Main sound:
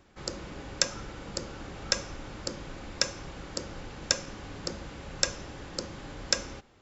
valve